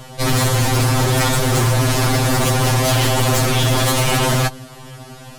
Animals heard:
Scarlet Tanager